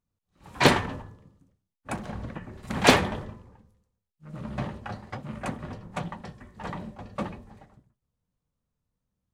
mechanic old cog chain medieval gate metal wood impact m10
Interacting with an old wooden/metal made construction. Recorded with Sony PCM m10.
medieval, impact, mechanic, gate, wood, chain, metal, cog, interaction